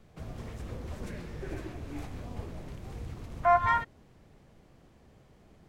paddock sounds
This is the sound of people discussing the horses warming up in the paddock at Arapahoe Park in Colorado. It is fairly quiet but you can hear "rider's up" near the end.
horse-racing, horse-race, crowd, race, racing, track, horse